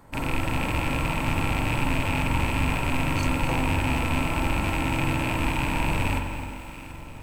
PC fans and hard drive closeup
Closeup recording of the backside of a tower PC, fans and the harddrive can be heard. Neighbor is banging around, you may need to loop a smaller part.
fan, PC